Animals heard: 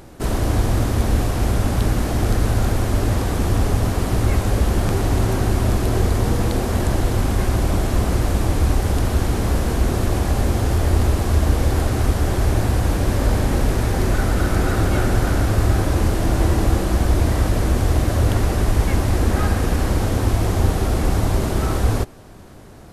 American Crow, White-breasted Nuthatch